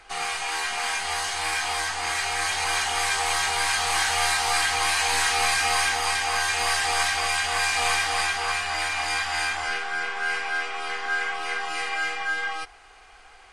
My dad had an old beat-up mouth organ, which was double tuned, in micro-tones to give a shimmering vibrato effect. I loved to just explore the overtones, and recompose them to make complex chords.